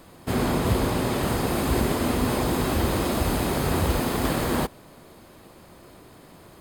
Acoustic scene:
subway station